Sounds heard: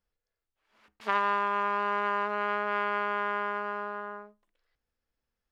trumpet, brass instrument, musical instrument, music